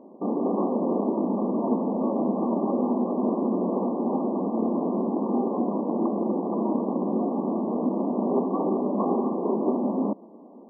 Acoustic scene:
crowded indoor